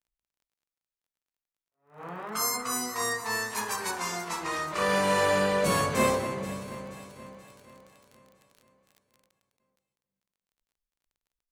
Funny TV Moment
Just a brief blurb for comic moments in TV that I composed.
chromatic, tv, funny